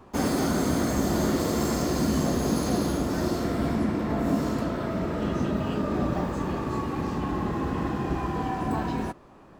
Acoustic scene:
subway